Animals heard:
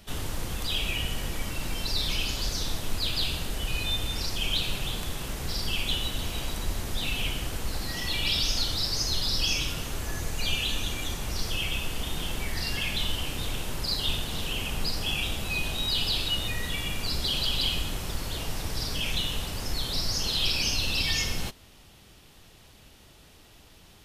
Black-and-white Warbler, Chestnut-sided Warbler, Common Yellowthroat, Hermit Thrush, Red-eyed Vireo, Wood Thrush